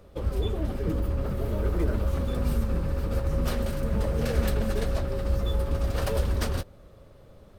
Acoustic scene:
bus